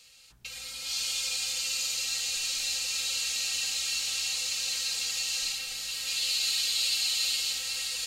steam pipe 1
i needed some steam pipe sounds could not find them so I made them up. h4n
air, fx, steam